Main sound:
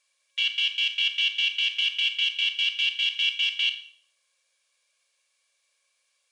alarm